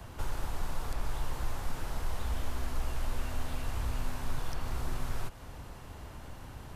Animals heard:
Red-eyed Vireo, Tufted Titmouse